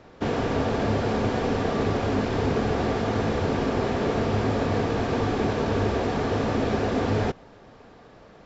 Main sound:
fan